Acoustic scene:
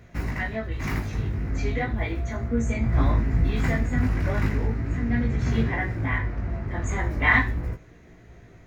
bus